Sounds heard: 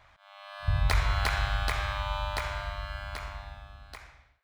clapping, hands